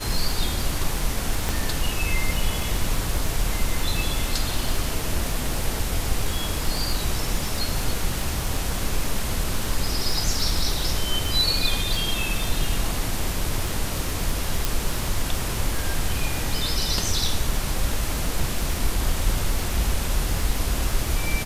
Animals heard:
Chestnut-sided Warbler, Hermit Thrush